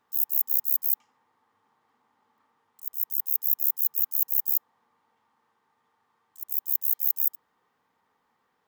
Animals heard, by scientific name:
Bicolorana bicolor